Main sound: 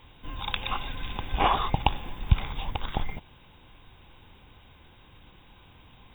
mosquito